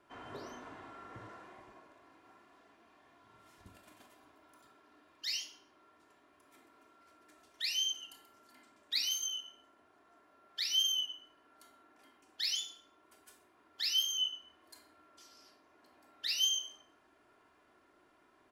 FX - pajaro domestico